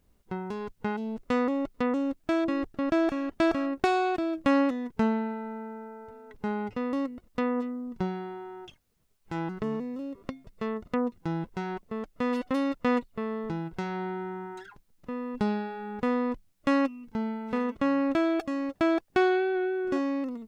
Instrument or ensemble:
acoustic guitar